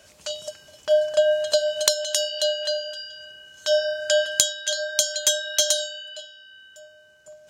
the bell of a mare in the forest.
recorded with zoom H4N
mountains of Basque Country
bell, herd, mare